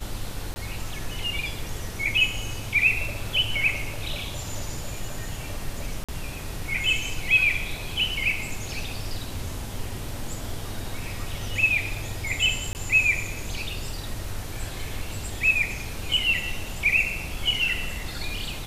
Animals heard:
American Robin, Black-capped Chickadee, Swainson's Thrush